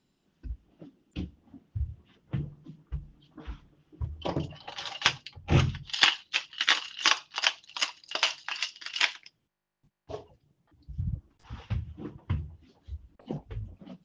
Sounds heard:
footsteps, keychain